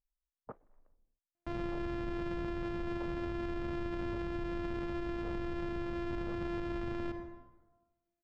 Footsteps Mountain Boots Gravel Mono
Footsteps sequence on Gravel - Mountain Boots - Walk (x11) // Run (x10) // Jump & Land (x5) // Scrape (x8) // Scuff (x12).
Gear : Rode NTG4+